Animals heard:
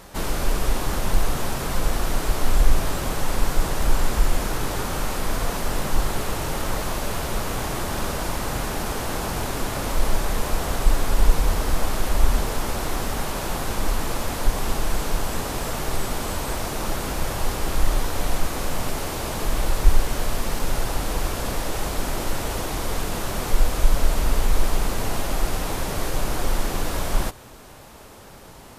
Golden-crowned Kinglet